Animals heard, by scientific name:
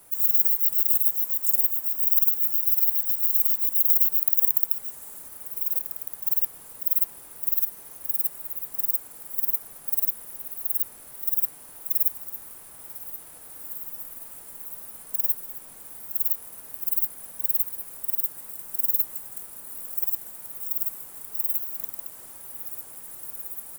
Platycleis affinis